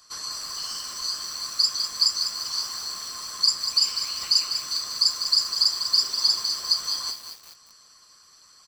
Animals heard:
Dusky-capped Greenlet, Gray Antbird, Hauxwell's Thrush, White-throated Toucan